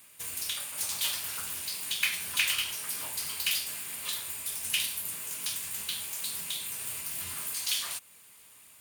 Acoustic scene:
restroom